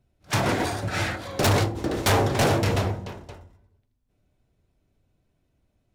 big metal side impact 3 scraping
Foley SFX produced by my me and the other members of my foley class for the jungle car chase segment of the fourth Indiana Jones film.
big, impact, metal, scraping, side